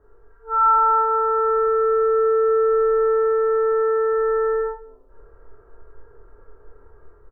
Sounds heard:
wind instrument and woodwind instrument, musical instrument, music